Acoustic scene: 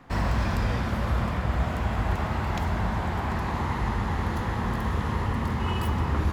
street